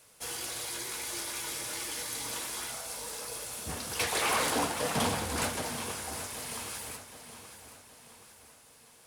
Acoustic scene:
kitchen